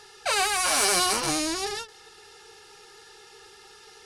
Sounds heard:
cupboard open or close, door, domestic sounds and home sounds